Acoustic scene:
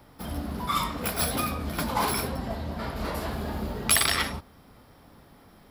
restaurant